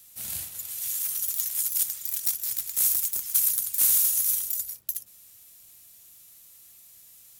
Coins Pouring 06
A simple coin sound useful for creating a nice tactile experience when picking up coins, purchasing, selling, ect.
gaming, Purchase, Realistic, Game, videogame, Gold, indiegamedev, Video-Game, indiedev, Sell, Coin, games, Money, Currency, Coins, videogames, gamedev, sfx, gamedeveloping